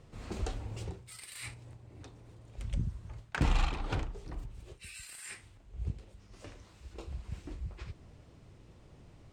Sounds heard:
footsteps, window open close